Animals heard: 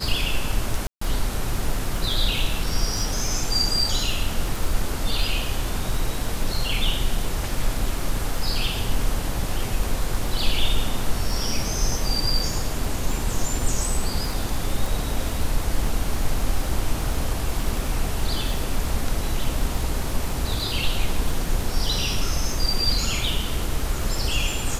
Black-throated Green Warbler, Blackburnian Warbler, Eastern Wood pewee, Red-eyed Vireo